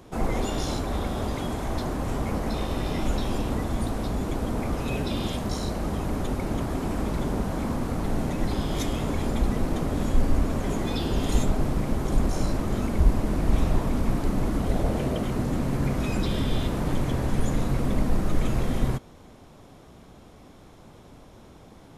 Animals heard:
Common Grackle, Red-winged Blackbird